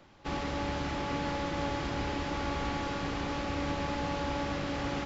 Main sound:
fan